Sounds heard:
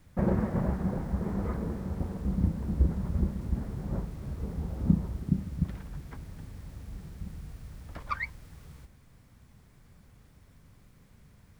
thunder, thunderstorm